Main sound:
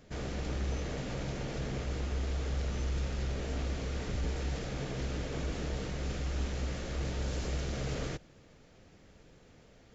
fan